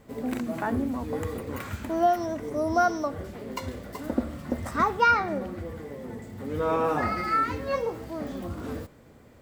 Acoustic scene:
restaurant